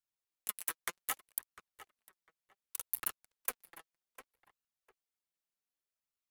Oldfashioned doorlock locked, unlocked. H4n with Rode mic.
click, household